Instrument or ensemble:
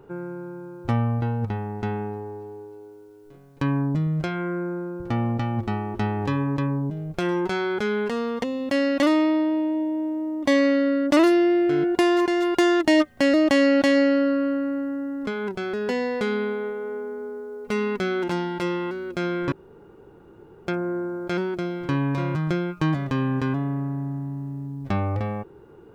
acoustic guitar